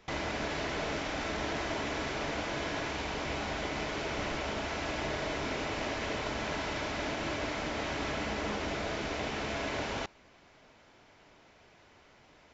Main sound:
fan